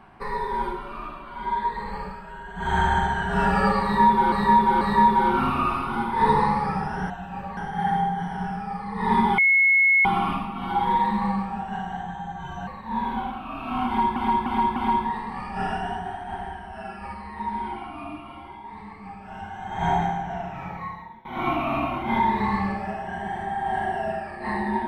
Roars of digital decay
Had some fun with a two water sounds from Korg M1, applied a lot of effects on to it, and this is the result.
digital, halloween, horror, noise, roar, scary, thriller